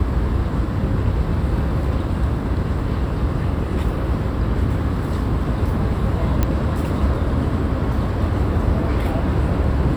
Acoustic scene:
residential area